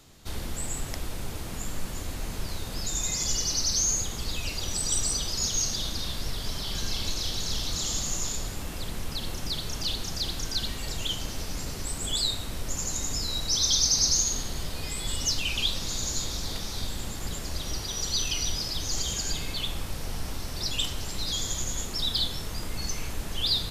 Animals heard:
Black-capped Chickadee, Black-throated Blue Warbler, Black-throated Green Warbler, Ovenbird, Red-eyed Vireo, Wood Thrush